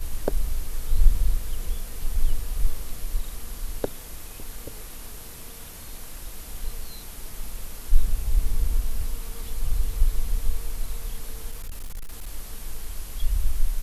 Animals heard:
Eurasian Skylark